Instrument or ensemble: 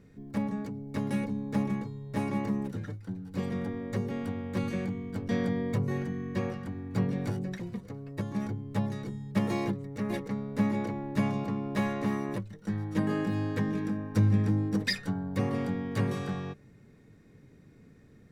acoustic guitar